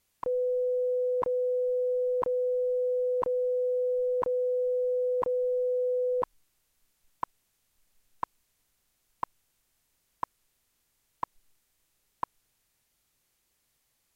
WWV-style time signal
This is a precise emulation of the audible time signal broadcast by radio station WWV of the NIST in the USA on shortwave. This recording was produced via a program I wrote that emulates the time signal and recreates it from scratch, but it conforms precisely to the specs of the real signal. The only part missing is the voice announcement of the time, which, in the real broadcast, is made during the last fifteen seconds of each minute (which is why the tone changes to just clicks during that time).
There are two minutes in the recording, but it should be easy to loop it or otherwise modify it for other durations. Since this audio file was computer-generated from scratch, it contains no noise, but the real broadcast has some static and noise, especially at large distances from the transmitter in Colorado.
Generated by special software / 48.1 kHz 16-bit stereo